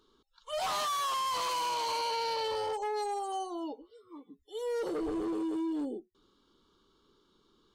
longerest OOOH
(LOUD!)
lol i record my voice while playing video games now so that i can save certain things i say, you know, for REAL reactions to use for cartoons and stuff. a lot of my voice clips are from playing games with jumpscares, and that's where my screams and OOOOOOOHs come from. i used to scream ALL the time when playing jumpscare games, but now it's turned into some weird growl thing or somethin, i dunno. so yeah, lots of clips. there are tons of clips that i'm not uploading though. they are exclusively mine!
and for those using my sounds, i am so thrilled XD
english, exclamation, female, jump, scare, scared, speak, startled, talk, voice, woman